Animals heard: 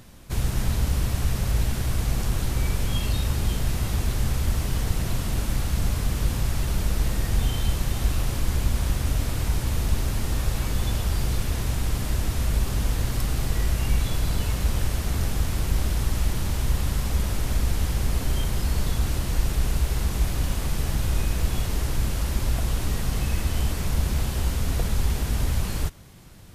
Hermit Thrush